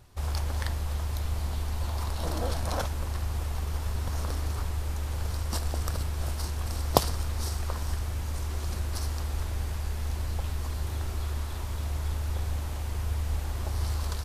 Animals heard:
Ovenbird